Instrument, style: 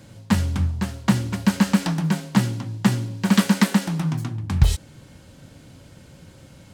drum kit, rock